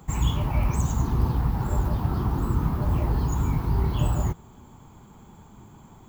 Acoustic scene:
park